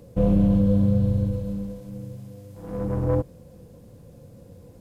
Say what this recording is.
An atmospheric ambience sound, made with modular equipment.